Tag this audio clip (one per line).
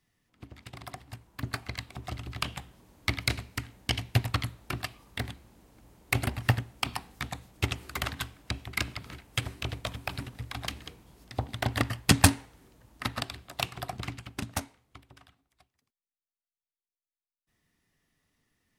chatting
fingers
IT
keyboard
programming
typing